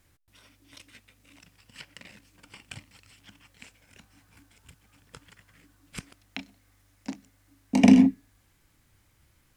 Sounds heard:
scissors, domestic sounds and home sounds